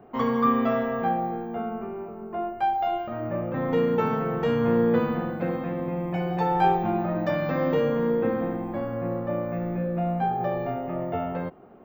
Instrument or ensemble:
solo piano